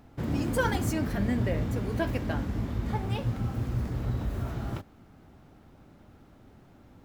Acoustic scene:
subway station